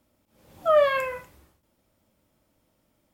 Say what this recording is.
20) Kitty cry
foley for my final assignment, an attempt at a cat crying
foley, meow, cat, cry, kitty